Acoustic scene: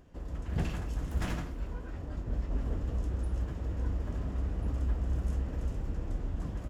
bus